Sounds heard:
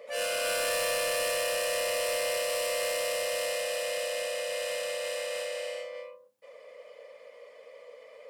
harmonica, musical instrument, music